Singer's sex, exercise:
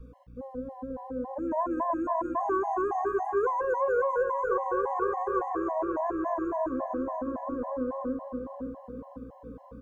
female, arpeggios